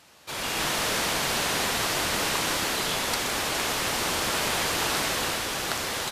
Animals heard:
Hermit Thrush, Yellow-bellied Flycatcher